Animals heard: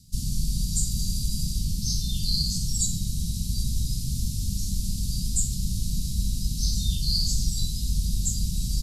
Orange-billed Nightingale-Thrush